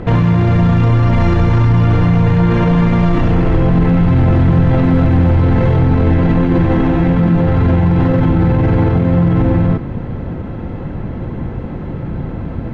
Orchestral Strings, Warm, A
Messing around with some sample libraries, I fell in love with this string sound and created a warm, musical phrase that is slow and calm, almost dream-like.
The progression is:
A-flat Major 7th
A Major 7th
A-flat Major 7th
A Major 7th
F Major 7th
B-flat Major Augmented 4th
F Major 7th
An example of how you might credit is by putting this in the description/credits:
Originally created in Cubase with the EastWest sample libraries on 18th September 2017.